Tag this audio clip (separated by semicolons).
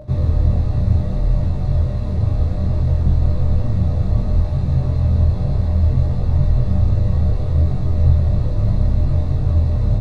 atmosphere; engineroom; background